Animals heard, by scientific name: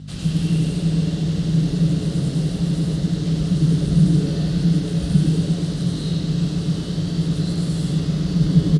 Chorthippus dorsatus